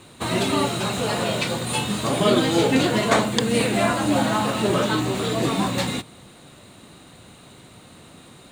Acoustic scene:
crowded indoor